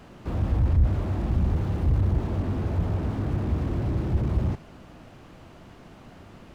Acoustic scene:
residential area